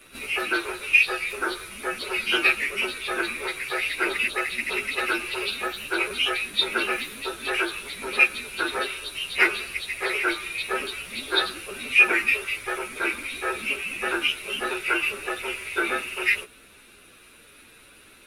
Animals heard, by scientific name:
Boana bischoffi, Boana faber, Leptodactylus latrans, Sphaenorhynchus surdus